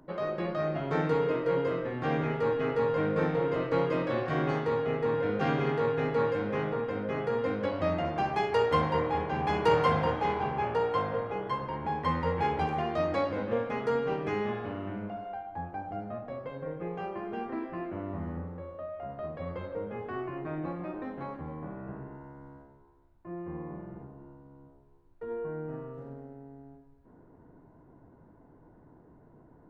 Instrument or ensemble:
solo piano